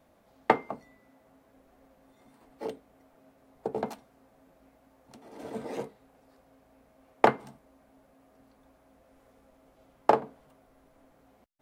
Ceramic Mug Cup
Placing a ceramic mug on a table
ceramic, cup, mug, placing, table